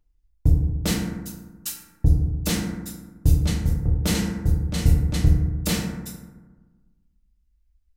2 bars, panned + chorused hi-hats. some swing on the snare drum.
beat, drums, sequenced